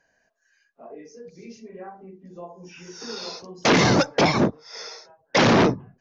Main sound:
cough